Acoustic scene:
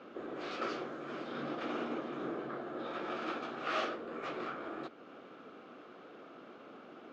elevator